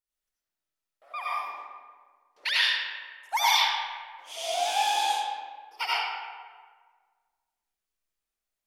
Some random sounds I recorded when I got bored. I was randomly speeding up videos which I did in Windows Movie Maker and recorded bits in my recorder that I find kinda cute or funny.